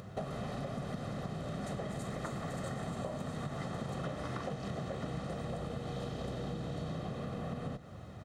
Construction site, landfill 03
Recorded using small stereo omnis.
Cut in Cubase.
area, dump, digger, lot, destruction, landfill, noise, ecocide, contract, damaged, waste, ambient, environmental, field-recording, construction, dredger, garbage, building, excavator, destroying, yard, background, engine, ecological, site, damage